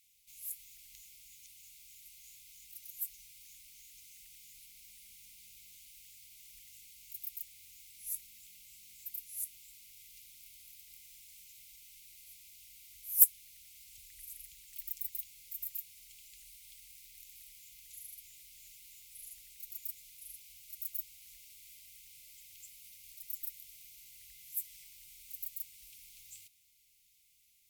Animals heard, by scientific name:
Poecilimon affinis